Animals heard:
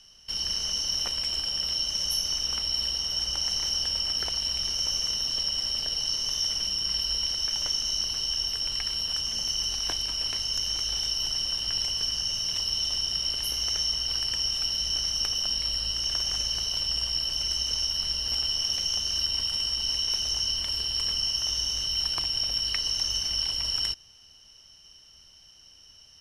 White-eared Ground-Sparrow